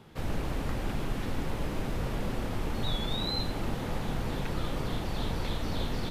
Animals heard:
Eastern Wood pewee, Ovenbird